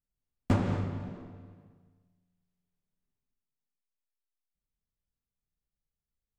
Davul(Greek ethnic instrument) Beat Recorded in Delta Studios. Double Beat.
Effect used: Small prison hall Space Designer